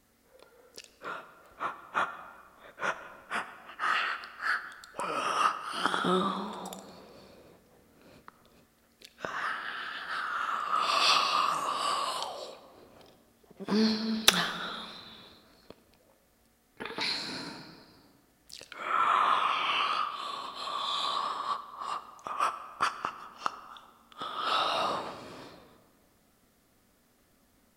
A lot of yawning
A full minute or so of different kinds of yawns
yawns, sleepy, yawning, yawn, bored